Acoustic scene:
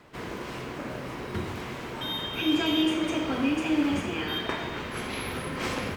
subway station